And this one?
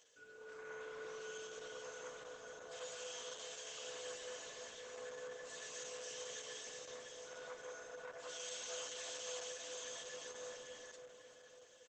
16 ca pads
sci fi machine atmos
amb, ambiance, ambience, ambient, atmo, atmos, atmosphere, atmospheric, background-sound, city, fi, general-noise, horror, music, sci, sci-fi, score, soundscape, white-noise